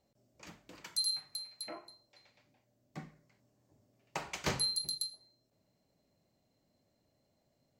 door open close with bell
Similar to a store door that rings a bell when it is opened or closed
with-bell, door-open